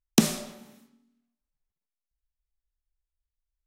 Snare Of God Drier 018
drum, drumset, kit, pack, realistic, set, snare